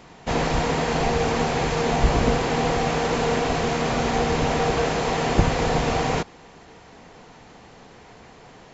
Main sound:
fan